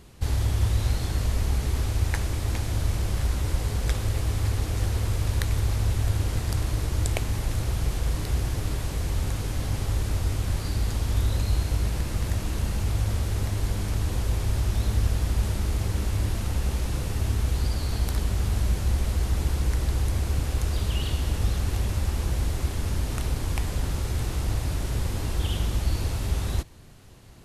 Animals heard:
Eastern Wood-Pewee, Red-eyed Vireo